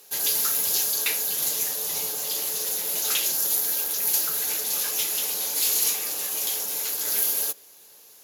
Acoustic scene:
restroom